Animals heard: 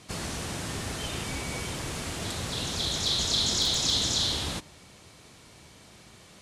Black-throated Green Warbler, Hermit Thrush, Ovenbird